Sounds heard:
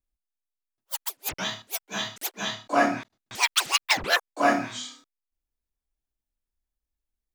scratching (performance technique), musical instrument, music